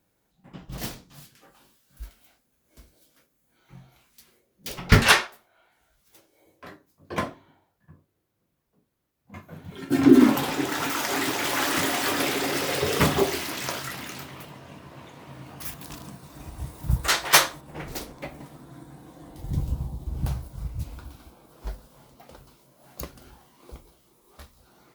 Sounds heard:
door open close, footsteps, toilet flushing